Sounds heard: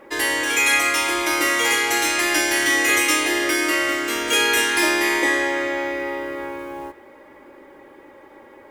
harp, musical instrument, music